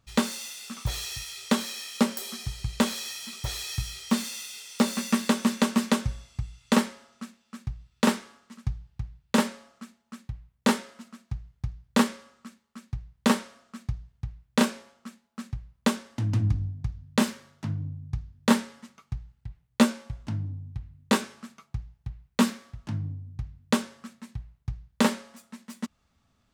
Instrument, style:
drum kit, funk